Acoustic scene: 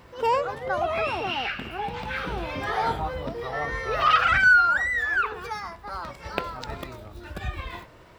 park